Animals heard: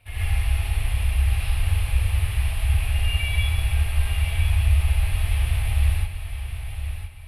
Wood Thrush